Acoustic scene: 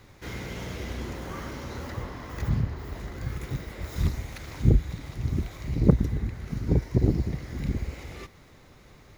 residential area